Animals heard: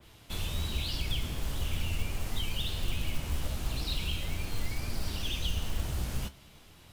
Black-throated Blue Warbler, Eastern Wood pewee, Red-eyed Vireo, Tufted Titmouse